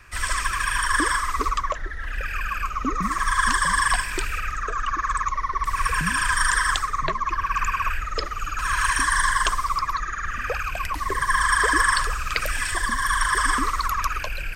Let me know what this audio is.
Alien swamp
Alien ambience that resembles "swamp" sounds usually heard in works of fiction.
Made by modifying some of my recordings (crickets chirping and water lapping).
Aside from crickets, no other animal species were recorded to create this sound.
•Credit as Patrick Corrà
•Buy me a coffee